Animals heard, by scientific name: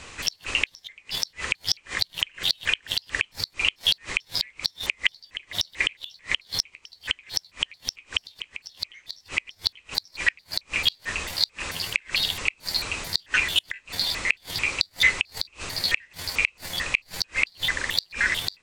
Boana bischoffi, Sphaenorhynchus surdus